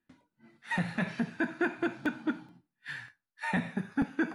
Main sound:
laughter